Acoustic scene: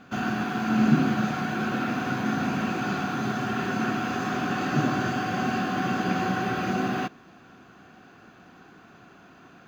elevator